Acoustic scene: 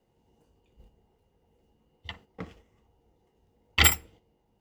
kitchen